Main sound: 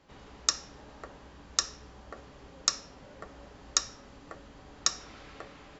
valve